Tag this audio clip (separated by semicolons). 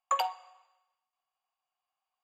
FX; Notification